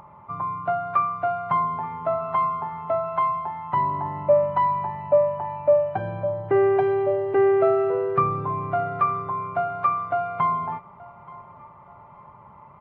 ableton piano sampler
ableton, piano, sampler